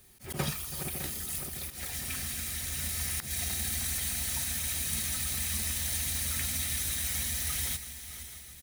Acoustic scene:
kitchen